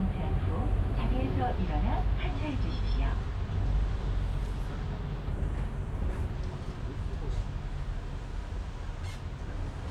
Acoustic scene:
bus